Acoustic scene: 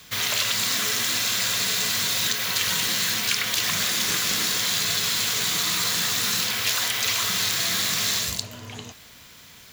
restroom